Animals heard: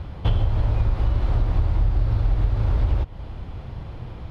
Scarlet Tanager